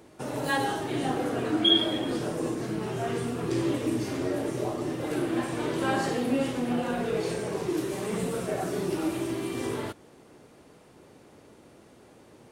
cafeteria Universitaria
A coolege coffee. sonido de una cafetería universitaria.
restaurant, coffee, cafeter, restaurante, a, cafe